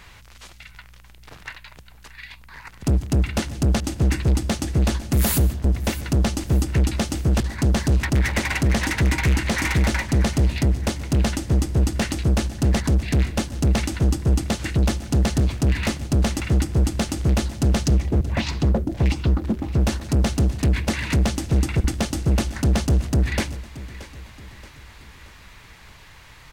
I used several different sounds from many different places to perfect this instrumental. I've worked on it for a month or so.
bass, beat, boom, ching, horror, rest, samples, song, there